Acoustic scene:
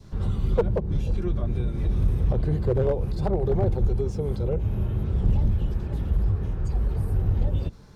car